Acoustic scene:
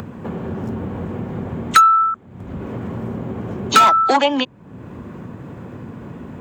car